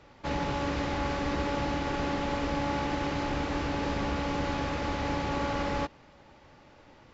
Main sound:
fan